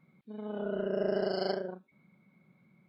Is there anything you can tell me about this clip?
Made this for a LEGO Film that I was doing. Me doing a Wookie growl.
Wars, Star, Growl, Voice, Wookie